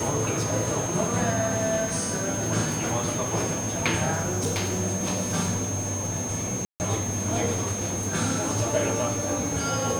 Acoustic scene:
cafe